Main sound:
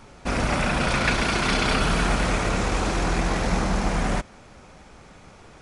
horn honk